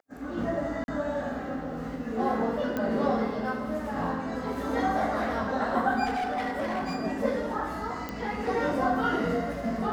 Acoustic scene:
crowded indoor